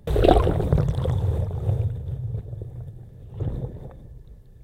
Snippet of underwater sequence recorded with laptop and USB microphone in the Atlantic Ocean with a balloon over the microphone.